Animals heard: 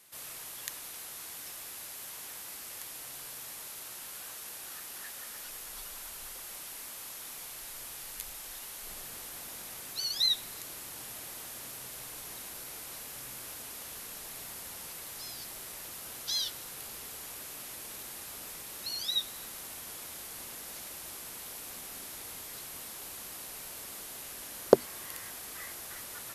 Erckel's Francolin, Hawaii Amakihi